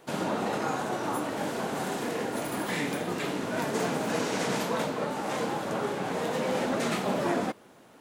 Aeroport-Chinois embarq(st)
Some Chinese at boarding in Roissy Charles de Gaulle recorded on DAT (Tascam DAP-1) with a Rode NT4 by G de Courtivron.